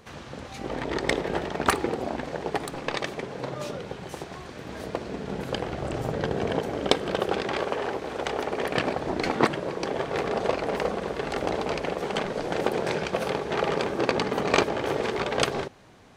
A trolley / wheelbarrow dragged with steel alloy wheels rolls on the floor of a crowded mill; Neumann KMR81 recorded on a Sound Devices 664